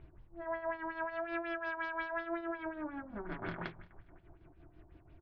Door creaking.
Mic: Pro Audio VT-7
ADC: M-Audio Fast Track Ultra 8R
See more in the package doorCreaking
noise, creaking, door-creaking, door